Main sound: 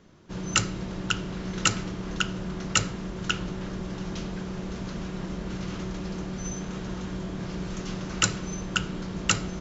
valve